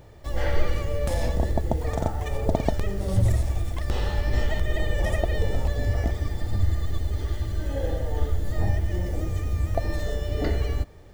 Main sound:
mosquito